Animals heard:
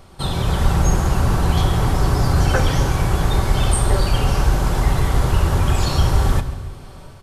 Gray Catbird, Song Sparrow, unidentified bird